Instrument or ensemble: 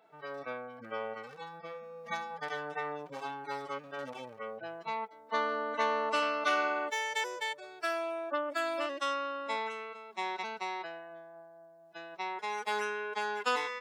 acoustic guitar